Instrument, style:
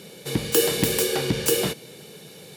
drum kit, jazz